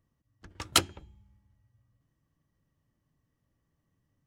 Tape machine button press metal
A tape machine which I recorded various buttons and switches on. This was a nice one with a metallic ring to it.
button, heavy, machine, metal, metallic, press, real, ringing, short, switch, tape